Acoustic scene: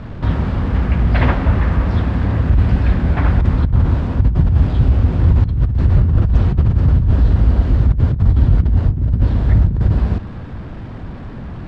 residential area